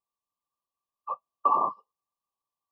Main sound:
cough